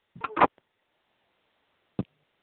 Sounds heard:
telephone, alarm